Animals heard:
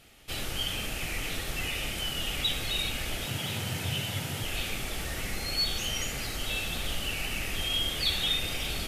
American Robin, Hermit Thrush